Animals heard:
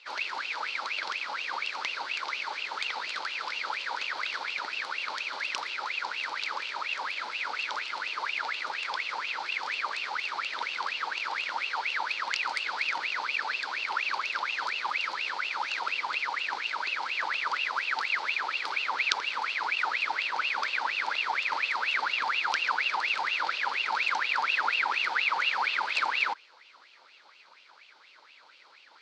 Northern Cardinal